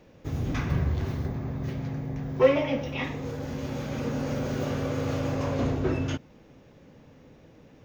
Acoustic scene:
elevator